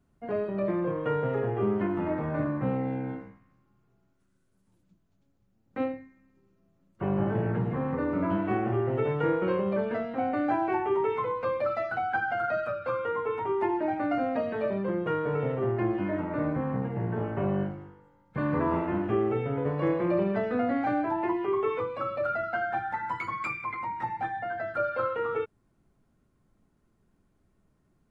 Practice Files from one day of Piano Practice (140502)
Piano, Practice